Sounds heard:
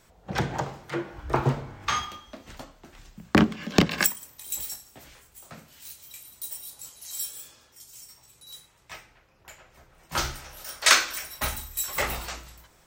bell ringing, door open close, footsteps, keychain, wardrobe drawer open close